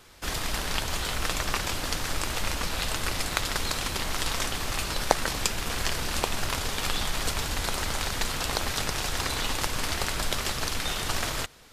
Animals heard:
Red-eyed Vireo